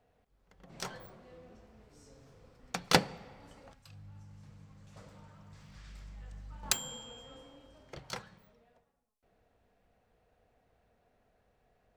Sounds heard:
microwave oven, bell, domestic sounds and home sounds